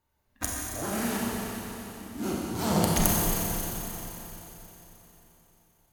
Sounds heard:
zipper (clothing), domestic sounds and home sounds